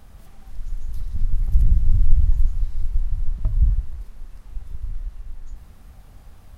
Chicken sounds 1
birds, Chicken